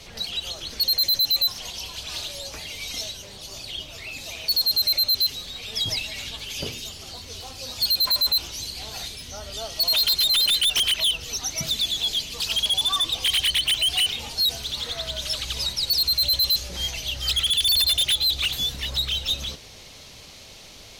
porto birdmarket 24
Porto, Portugal, 19.July 2009, Torre dos Clerigos: Tropical birds in cages on a birdmarket. Few birds whistling in foreground, other birds and human voices in the background.